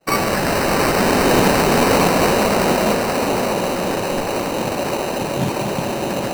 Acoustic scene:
street